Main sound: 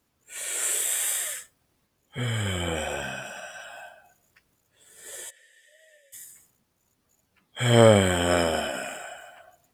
sigh